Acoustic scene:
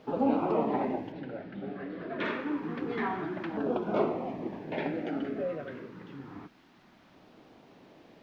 restaurant